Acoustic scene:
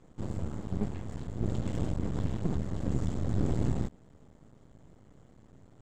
bus